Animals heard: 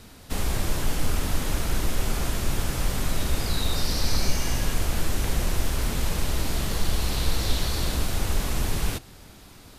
Black-throated Blue Warbler, Ovenbird